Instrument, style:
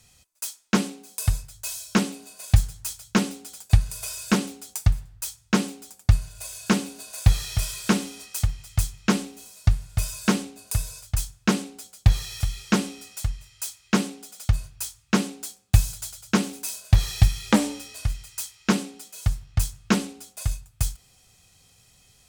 drum kit, rock